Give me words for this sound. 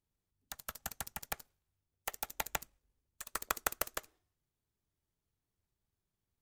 Computer keyboard - Pressing fast and hard
Angry or impatient clicks and presses on keyboard. Recorded with Sennheiser MKE600 boom mic into Zoom H5.
angry, annoyed, button, click, clicks, computer, effect, fast, finger, game, hard, impatient, keyboard, laptop, nervous, press, pressing, sfx, sound, technology, typing, user, waiting, writing